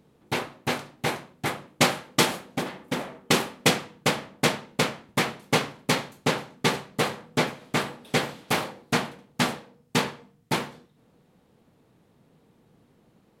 Metal Banging
Bang, Crash, Hit, Tools